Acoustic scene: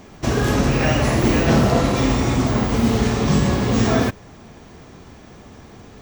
cafe